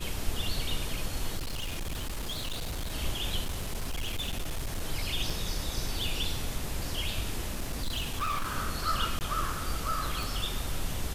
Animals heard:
American Crow, Indigo Bunting, Red-eyed Vireo